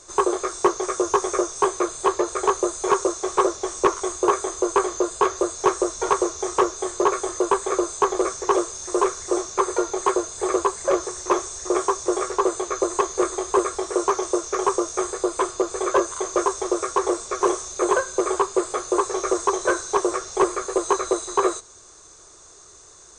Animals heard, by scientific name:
Boana faber